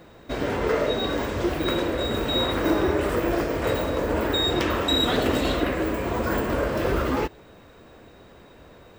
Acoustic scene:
subway station